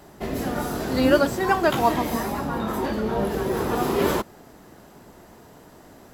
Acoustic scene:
crowded indoor